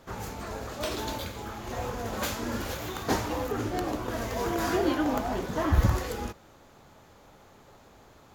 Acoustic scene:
crowded indoor